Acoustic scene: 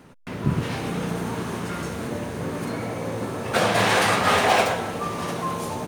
cafe